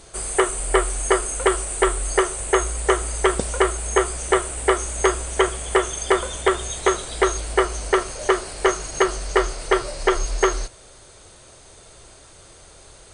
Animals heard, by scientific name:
Boana faber